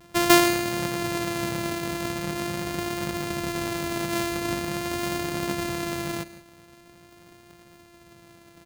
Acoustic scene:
restaurant